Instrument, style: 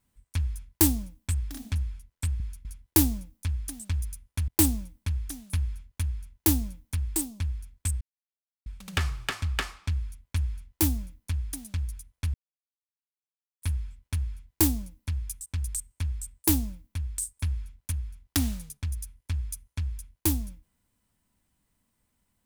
drum kit, reggae